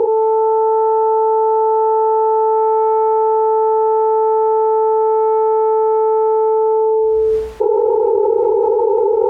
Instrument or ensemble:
alto saxophone